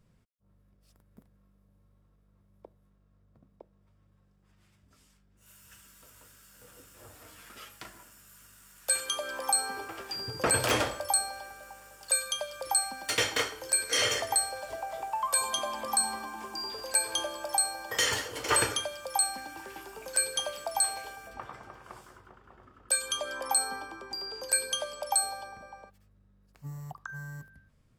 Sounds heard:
cutlery dishes, phone ringing, running water